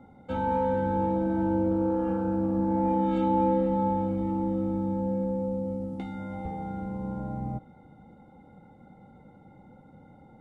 Low Slow Metal
This soundscape has its origin in struck metal tones, bell tones, and wind chime samples. The resulting sounds have been time stretched, reversed and slowed down to produce two minutes of languid metallurgy.
evolving, dreamy, bell, soundscape, abstract, resonant, metal, metallic, tonal, wind-chimes